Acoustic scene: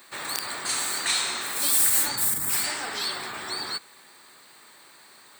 park